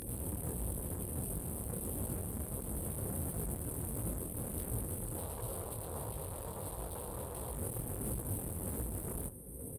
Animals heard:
Red-eyed Vireo